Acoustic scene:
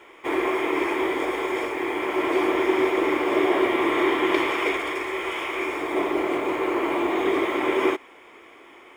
car